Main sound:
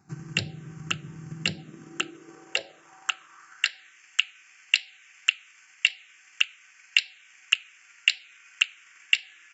valve